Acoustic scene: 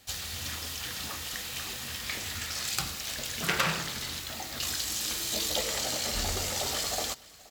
restroom